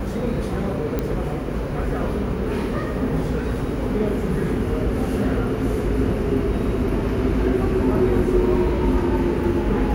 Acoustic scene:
subway station